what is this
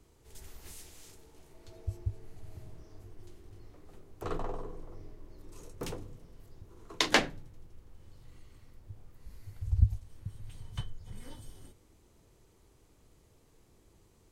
a full shower with nice quality
shower, water